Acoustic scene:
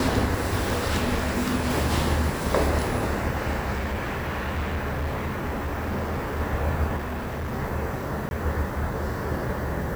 elevator